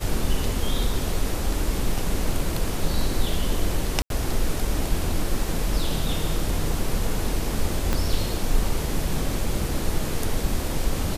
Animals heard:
Blue-headed Vireo